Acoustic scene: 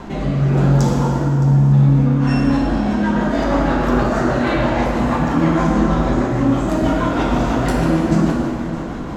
crowded indoor